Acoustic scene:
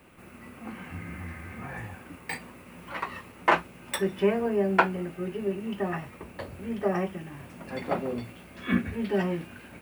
restaurant